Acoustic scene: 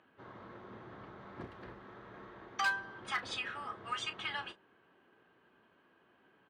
car